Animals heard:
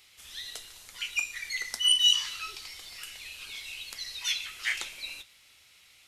Hawaii Amakihi, Iiwi